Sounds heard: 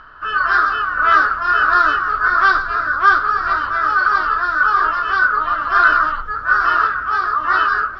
crow, bird, wild animals, animal